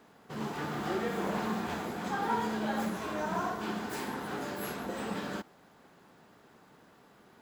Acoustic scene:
restaurant